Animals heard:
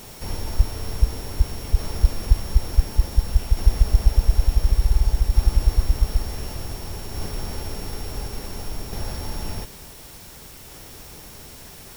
Red-eyed Vireo, Ruffed Grouse